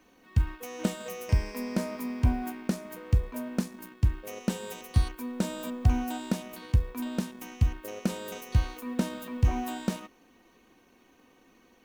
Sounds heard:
keyboard (musical), musical instrument, music